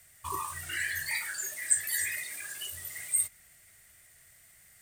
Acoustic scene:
restroom